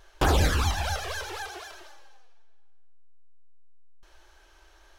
Laser FX #2
Laser effect made in LabChirp.
movie, noise, future, shot, electronic, game-asset, delay, sound-design, effect, gun, laser, fiction, star-wars, fire, digital, weapon, sci-fi, series, gunshot, shoot, game, space, reverb, star-trek, sfx, sound-effect